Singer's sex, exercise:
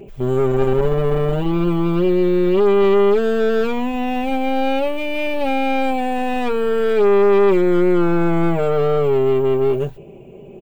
male, scales